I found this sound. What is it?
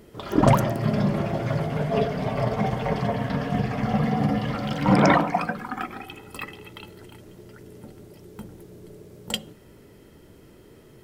Water draining
Water going down a sink drain.